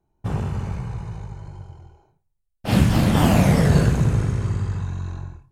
Dragon Roar
Dragon scream made from voice and effects in Audacity. Mostly time skew used. These tutorials allow you making similar sounds: Monster Laugh, Monster Voice, Lion Roar.
creature, creep, dinosaur, dragon, enemy, evil, game-design, moan, monster, roar, scream